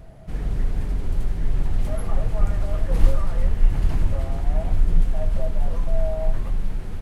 130329Bus BackSeat
Mostly empty bus (TransJogja). Back seat. Zoom H4N.
bus, jogjakarta, transjogja